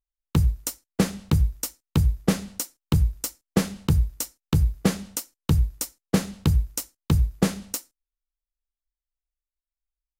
Drum loop made in LMMS. 140 BPM. Sounds kinda like "This is How We Do It" lol. Do whatever you like with it and make it amazing!